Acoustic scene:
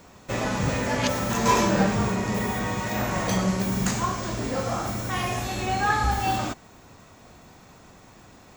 cafe